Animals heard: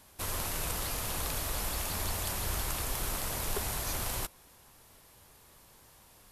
Hawaii Amakihi